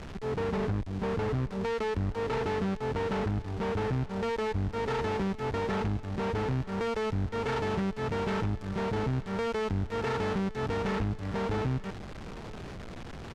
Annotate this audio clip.
Distorted analog trip